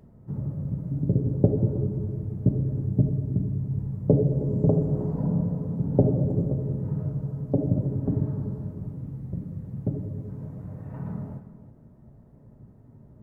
GGB 0307 suspender NE16NE
Contact mic recording of the Golden Gate Bridge in San Francisco, CA, USA at NE suspender cluster 16, NE cable. Recorded February 26, 2011 using a Sony PCM-D50 recorder with Schertler DYN-E-SET wired mic attached to the cable with putty. Outer cables were quite active in this soundwalk session.
field-recording, bridge, contact-microphone, Marin-County, contact, DYN-E-SET, steel, contact-mic, San-Francisco, Golden-Gate-Bridge, Sony, mic, Schertler, wikiGong, cable, PCM-D50